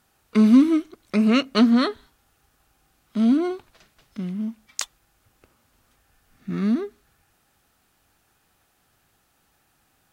voice of user AS092866